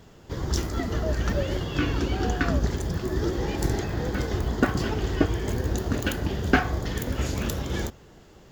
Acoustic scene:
residential area